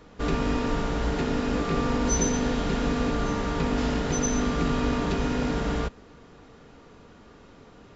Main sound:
slide rail